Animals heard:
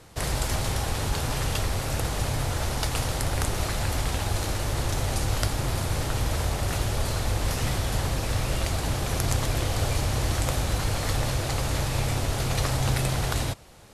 unidentified bird